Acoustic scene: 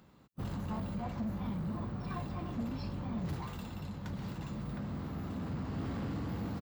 bus